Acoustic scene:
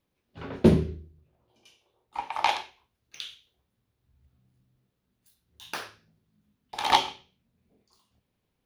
restroom